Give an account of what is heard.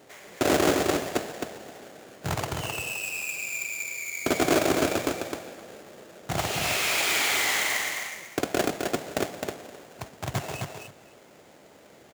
Part of a firework display. Can hear roman candles with screamer units, and the launch and burst of shells. You may wish to turn up the bass and wear headphones! Now geotagged at last - thanks for all the comments!